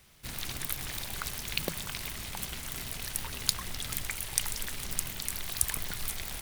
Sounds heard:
thunder, thunderstorm